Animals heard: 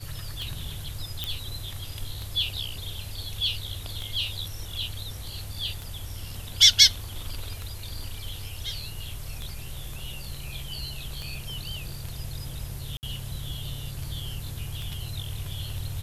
Erckel's Francolin, Eurasian Skylark, Hawaii Amakihi, Red-billed Leiothrix